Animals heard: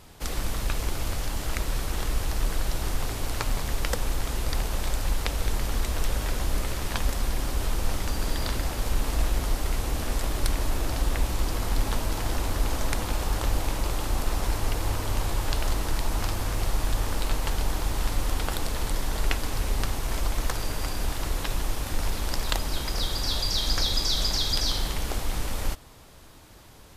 Black-throated Green Warbler, Ovenbird